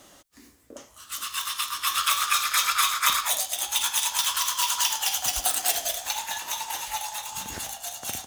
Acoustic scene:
restroom